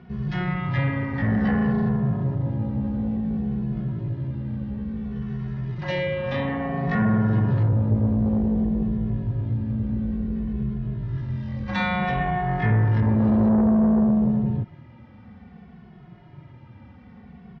Guitar drone
artificial, drone, guitar, multisample, string